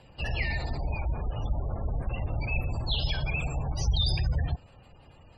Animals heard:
Common Yellowthroat, Gray Catbird